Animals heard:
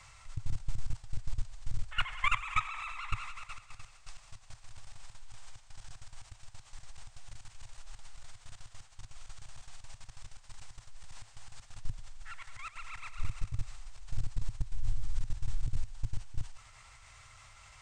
Band-rumped Storm-Petrel